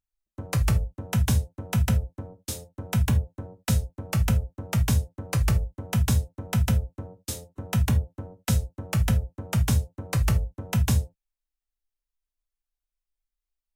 short shark theme for game